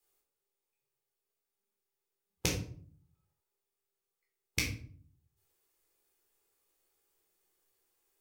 Finger Snap
Finger-snap, Fingers-snapping, Snap, Snapping